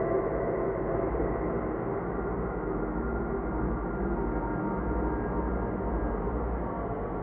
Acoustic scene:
cafe